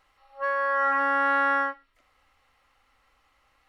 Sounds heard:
wind instrument and woodwind instrument, musical instrument, music